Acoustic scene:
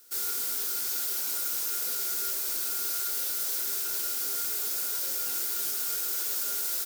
restroom